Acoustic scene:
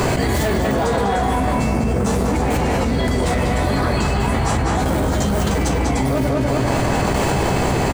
crowded indoor